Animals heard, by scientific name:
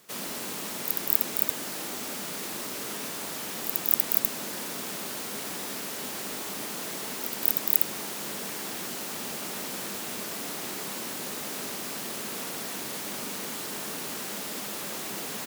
Barbitistes yersini